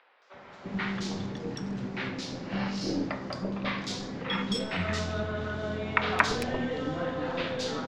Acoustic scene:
restaurant